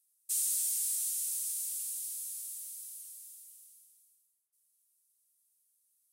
Vermona Hi Hat 12
From the Hi Hat Channel of the Vermona DRM 1 Analog Drum Synthesizer
Analog, DRM, Drum, Sample, Synth